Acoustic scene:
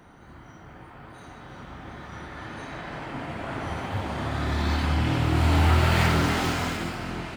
street